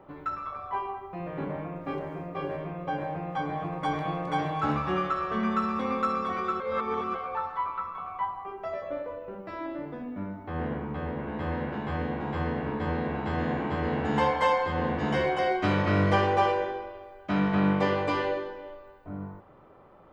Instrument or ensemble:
solo piano